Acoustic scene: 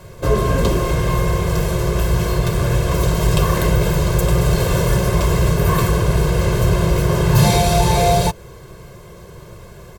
subway station